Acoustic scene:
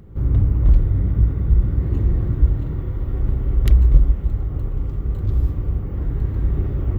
car